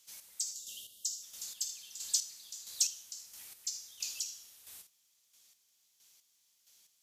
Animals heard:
Eastern Chipmunk, Ovenbird, Red-eyed Vireo